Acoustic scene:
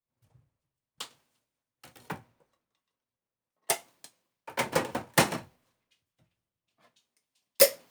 kitchen